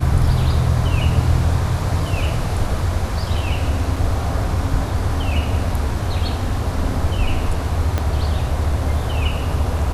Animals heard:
Baltimore Oriole, Red-eyed Vireo